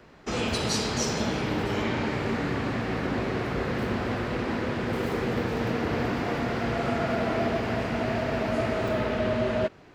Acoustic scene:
subway station